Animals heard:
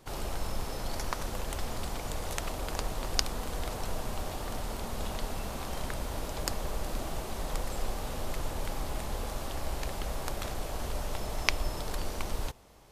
Black-throated Green Warbler